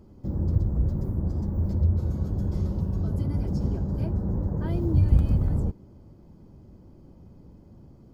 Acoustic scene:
car